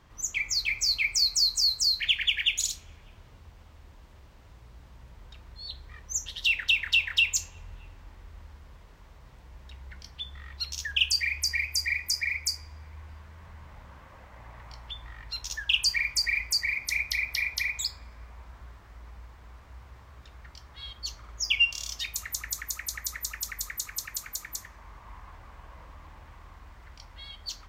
Nightingale - Nachtigall
Sound of a nightingale, recorded with an iPhone Xs via voice recording app and losless quality setting.
forest, field-recording, birdsong, nature, nightingale